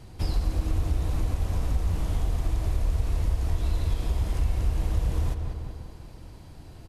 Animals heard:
Gray Catbird, Veery